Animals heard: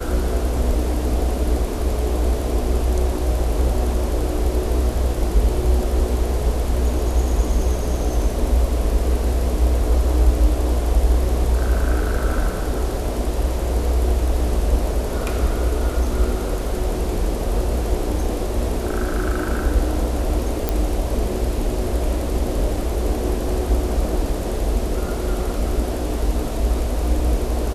American Crow, Downy Woodpecker